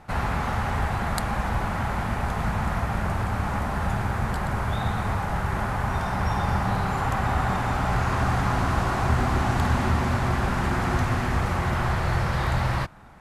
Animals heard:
Eastern Towhee, Song Sparrow